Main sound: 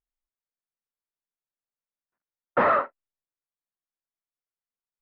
cough